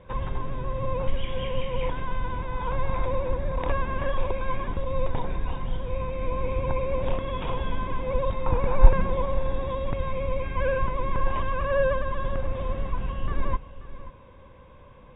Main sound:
mosquito